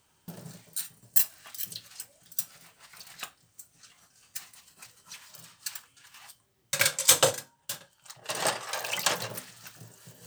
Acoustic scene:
kitchen